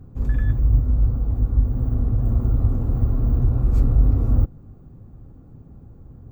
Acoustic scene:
car